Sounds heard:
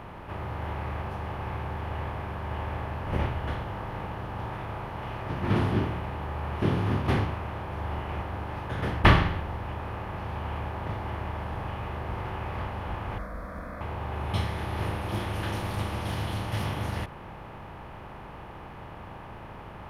footsteps, microwave, running water